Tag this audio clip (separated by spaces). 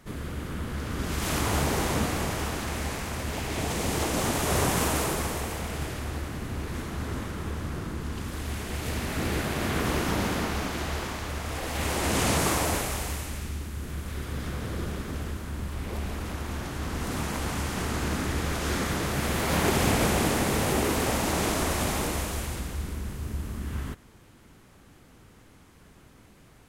nature mask-noise noise meditation relaxing relaxation tinnitus-management water white-noise meditative ringing-in-ears beach insomnia sleep-inducement